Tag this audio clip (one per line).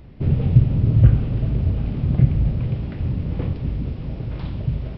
noise
nuclear
rain